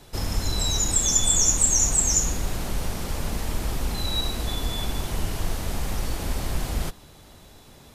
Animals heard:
Black-and-white Warbler, Black-capped Chickadee, Winter Wren